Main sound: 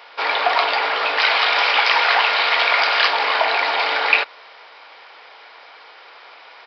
pump